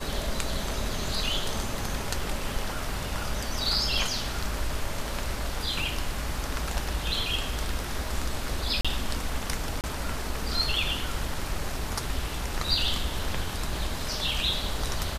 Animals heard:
American Crow, Black-and-white Warbler, Chestnut-sided Warbler, Ovenbird, Red-eyed Vireo